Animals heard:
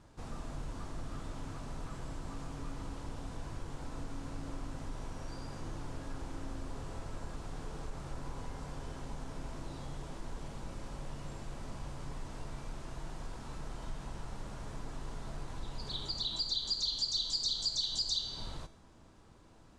Black-throated Green Warbler, Ovenbird